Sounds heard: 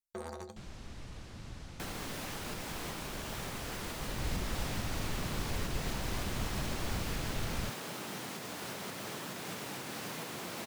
musical instrument, music